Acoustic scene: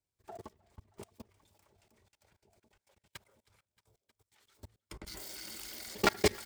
kitchen